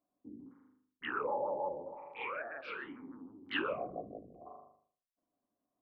zarkovox lo
More words in a synthetic alien language? Vocal formants applied to low frequency FM synthesis, some reverb and spectral sweeping.
formant, horror, sci-fi, sound-effect, alien, synth